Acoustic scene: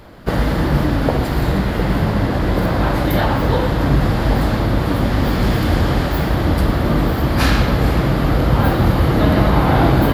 subway station